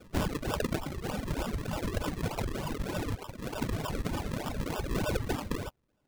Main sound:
pump